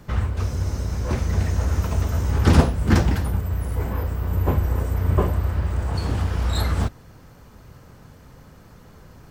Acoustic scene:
bus